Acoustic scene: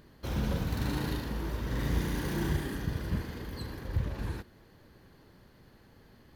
residential area